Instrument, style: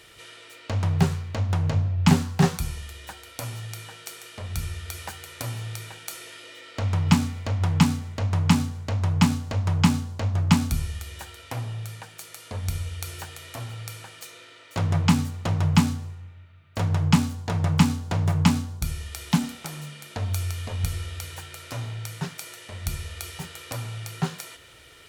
drum kit, latin